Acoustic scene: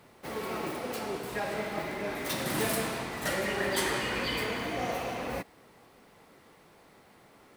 subway station